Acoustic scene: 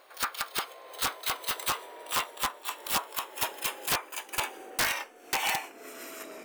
kitchen